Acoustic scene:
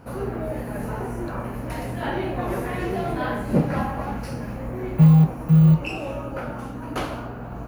cafe